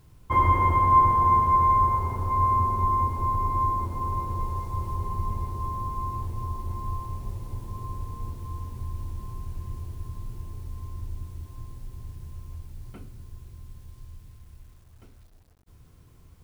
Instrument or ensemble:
grand piano